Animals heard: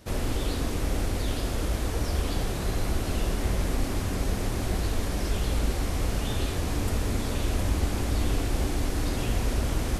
Red-eyed Vireo